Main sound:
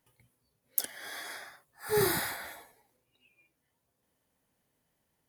sigh